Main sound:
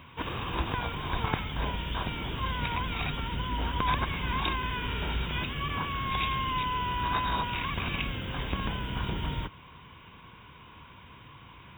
mosquito